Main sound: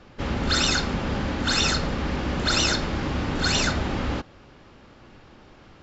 slide rail